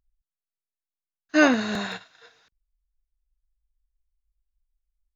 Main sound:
sigh